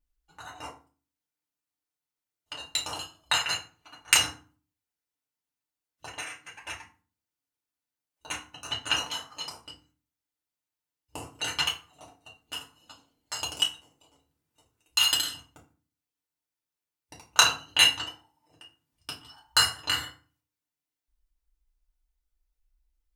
Glass Bottles 03
Small pile of glass bottles clinked together.
CAD E100S > Marantz PMD661
glass-bottle, glass-bottles